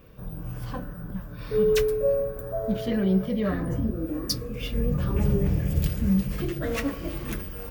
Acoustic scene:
elevator